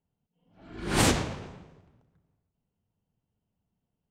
simple whoosh 002
transition, Whoosh